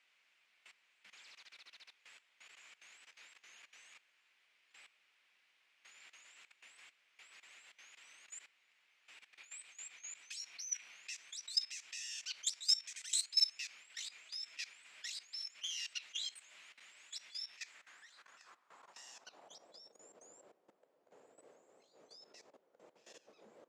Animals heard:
African Gray Flycatcher, Red-cheeked Cordonbleu